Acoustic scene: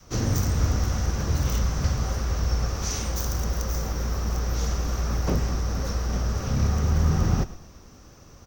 bus